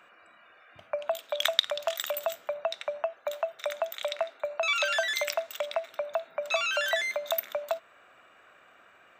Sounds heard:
bell ringing, keychain, phone ringing